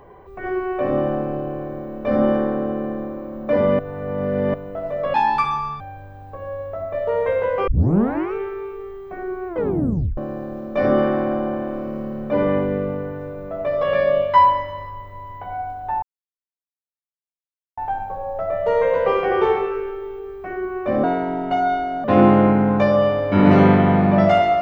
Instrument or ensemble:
solo piano